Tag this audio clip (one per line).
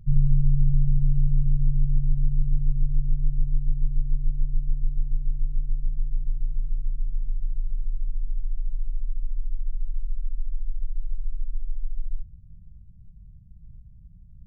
soft
pd
bell
smooth